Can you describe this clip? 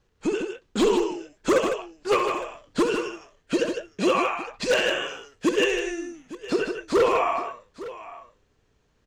male pain sound effects
Some pain sound effects intended for a male character, such as for a fight scene, being beaten up, falling etc
scream, yell, pain, punch, fight, hit, agony, hurts, death, fighting